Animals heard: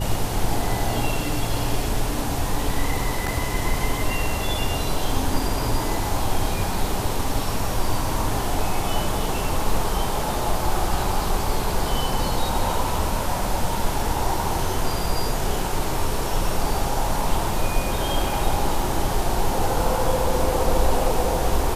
Black-throated Green Warbler, Hermit Thrush, Ovenbird, Pileated Woodpecker